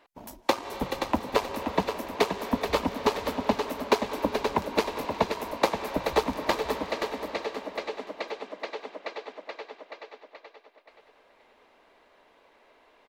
This was a loop I chopped up in Garageband. I don't have a beat slicer so I reduced the loop to its individual hits by zooming in and rearranging it. Then the loop was doubled and different effects applied to mangle it beyond recognition.